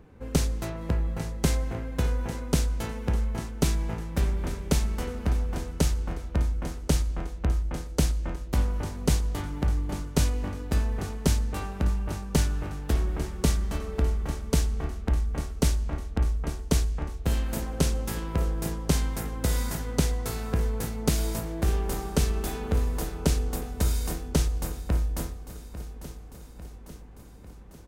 electro pop melody to remember 001.
Synths:Ableton live,Kontakt,Silenth1.
melody, pop, remember